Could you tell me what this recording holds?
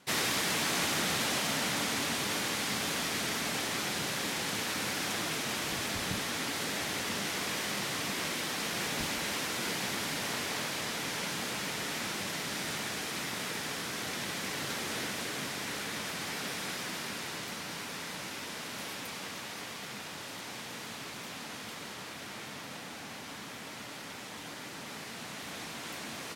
Wind in the Trees, Storm 2
Recording of wind and rain in a storm in south UK, 28th Oct 2013. Wind can be heard blowing through nearby woods and leaves rustling. Mostly white noise hissing with volume rising and falling. Recorded using a Canon D550 out the window/door. The files were edited to remove wind when it directly blows on the microphone.
field-recording, bleak, storm, trees, psithurism, gusts, weather, nature, leaves, wind, rain, gale